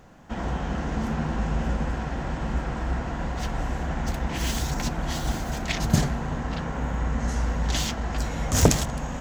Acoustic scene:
residential area